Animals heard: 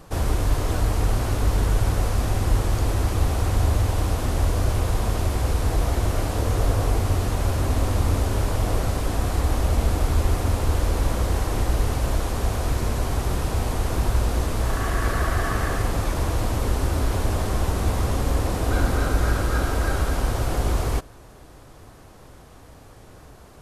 American Crow, unidentified bird